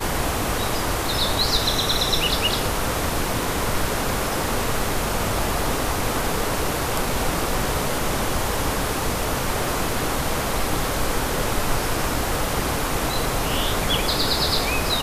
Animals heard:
Fox Sparrow